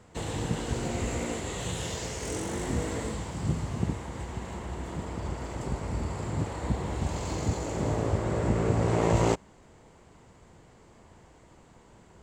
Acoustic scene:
street